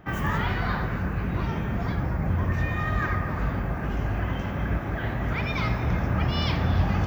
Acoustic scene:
park